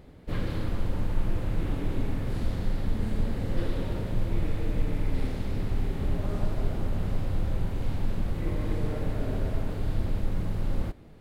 Hallway of University in silence
Hallway of the university silently, only listens the sound of a door that is opened accompanied of a few steps. There are no dialogs.
Interior of Gandía's Universidad Politécnica.
Recorded with headword binaural microphones Soundman OKM
university, noise, field-recording, atmosphere, hallway, background, stereo, ambience, silence, ambient, door, binaural